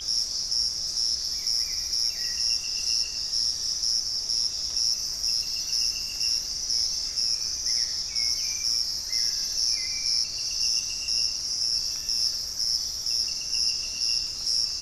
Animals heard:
Black-faced Antthrush, Hauxwell's Thrush, Thrush-like Wren